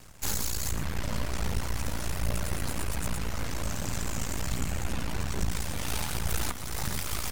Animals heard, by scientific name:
Chorthippus biguttulus